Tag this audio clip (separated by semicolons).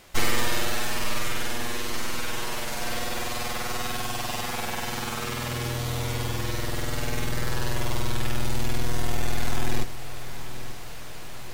Dare-26; databending; experimental; image-to-sound; sound-experiment; unpleasant